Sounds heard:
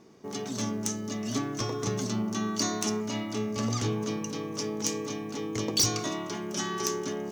acoustic guitar, guitar, plucked string instrument, musical instrument, music